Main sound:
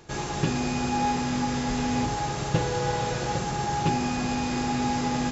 slide rail